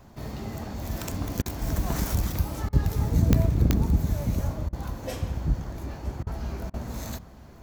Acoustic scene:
street